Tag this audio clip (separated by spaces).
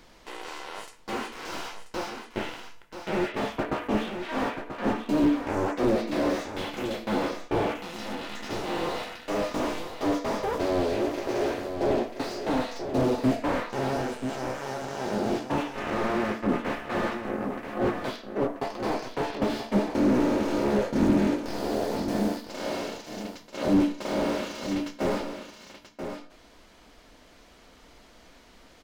velocidad raspberry wind ferzan Geschwindigkeit passing razz flatulence brzina vitesse snelheid hastighed Fart intestinal gas blowing